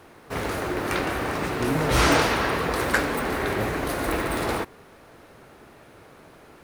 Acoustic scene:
subway station